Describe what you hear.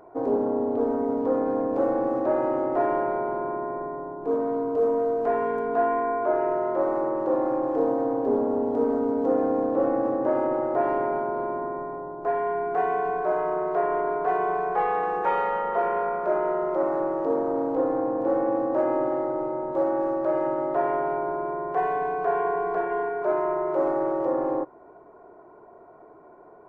Here is the second carillon recording in the Carillon Bells pack. God Rest Ye Merry Gentlemen. Good holiday song. Hope you enjoy this as well.